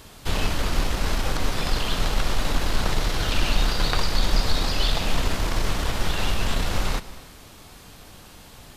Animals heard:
Ovenbird, Red-eyed Vireo